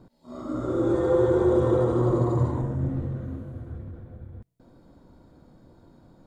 This one is a combination of the plastic soda straw sounds rubbing through the lid of a plastic cup, and some of my vocalizations. Again, it all gets the Audacity pitch-lowering and gverb treatment.
snarl, monster, howl, growl, scream, roar